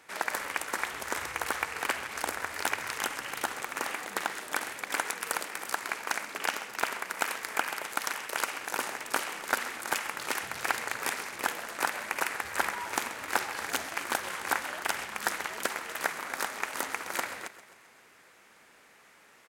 R4 00381 FR Applause
Applause recorded in a medium sized theatre hall located in Nanterre (suburb of Paris, France). At the end of the file, applause stop and people start to leave the hall while chatting.
Recorded in December 2022 with a Centrance MixerFace R4R and PivoMic PM1 in AB position.
Fade in/out applied in Audacity.
indoor, hall, clap, auditorium, cheer, hand-clapping, atmosphere, ambience, people, field-recording, hands, Nanterre, wide, show, cheering, crowd, theatre, audience, medium-sized-room, large, claps, enthusiastic, voices, applause, applauding, concert, France, applaud, clapping